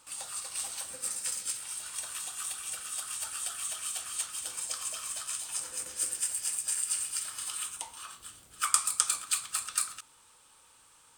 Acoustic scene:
restroom